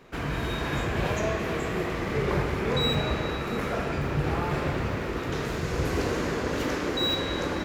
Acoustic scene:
subway station